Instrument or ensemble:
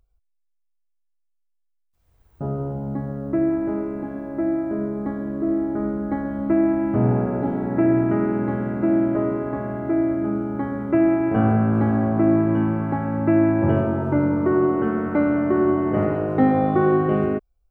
solo piano